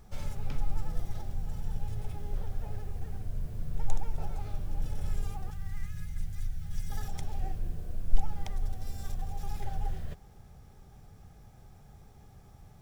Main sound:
mosquito